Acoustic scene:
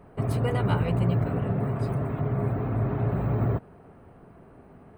car